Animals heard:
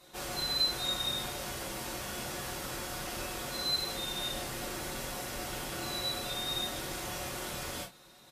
Black-capped Chickadee